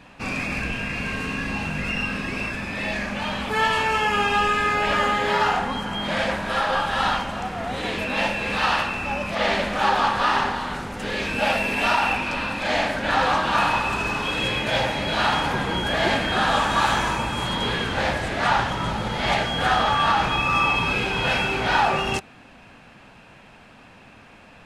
people shouting slogans (in Spanish), whistling and making all types of noises during a demonstration at Paseo del Prado (Madrid) against cuts in the research budget by the Spanish Government. Slogans in Spanish: "Investigar es trabajar" (Research is a hard work), "Si somos el futuro por qué nos dan por culo" (If we are the future why are you fucking us?), "Cristina Garmendia, que haces con la ciencia" (Cristina Garmendia, what are you doing to science?). Olympus LS10 internal mics
ambiance, city-noise, demonstration, field-recording, madrid, shouting, slogans, spanish